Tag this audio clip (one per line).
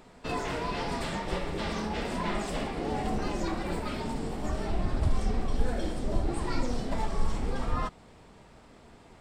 ambience
craftsmen
field-recording
medina
Tunis
voices